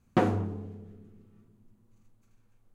Rack tom from my friends neglected kit.
drums, live, percussion